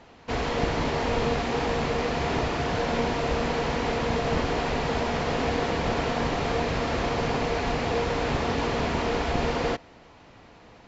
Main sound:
fan